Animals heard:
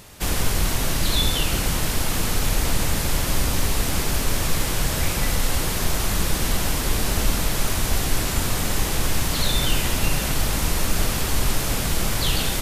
Blue-headed Vireo